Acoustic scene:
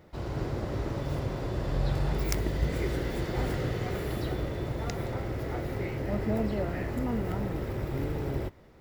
residential area